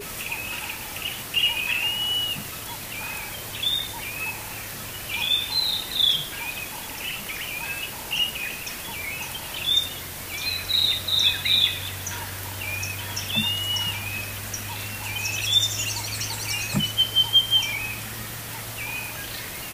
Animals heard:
Blue-naped Mousebird, Sulphur-breasted Bushshrike, White-browed Robin-Chat